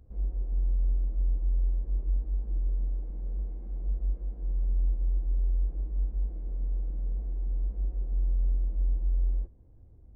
ELEMENTS EARTH 01 Spaceship-Overview
Sound created for the Earth+Wind+Fire+Water contest
Two synthesized and layered sound
(i used Rob Papen Blue for both sounds)
one for the low deepness (sinewave)
one for the mid range frequencies
the attempt was that one to simulate
the sight of the earth from a spaces ship
This could be usefull for low background scoring